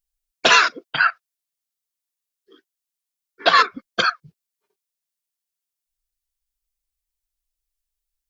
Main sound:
cough